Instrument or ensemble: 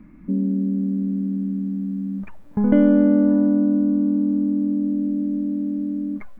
electric guitar